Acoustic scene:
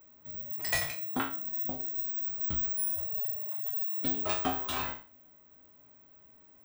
kitchen